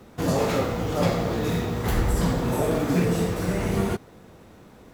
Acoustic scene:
cafe